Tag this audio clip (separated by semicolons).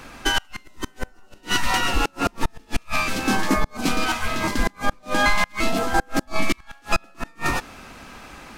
betaeight; modulated; mutated; phasor; reverse